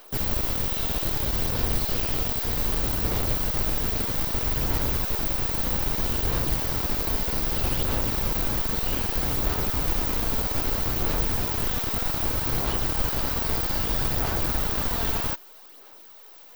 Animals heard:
Ovenbird, Red-eyed Vireo